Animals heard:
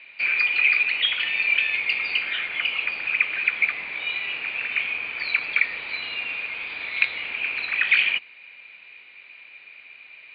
Iiwi, Omao